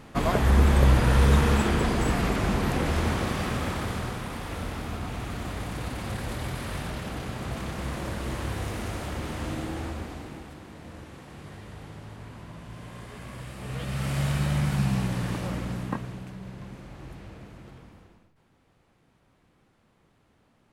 Street City Traffic Voices Busy London
Busy, City, London, Street, Traffic, Voices